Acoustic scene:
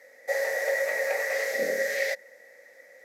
restroom